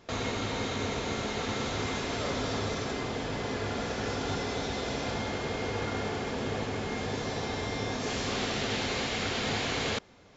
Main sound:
fan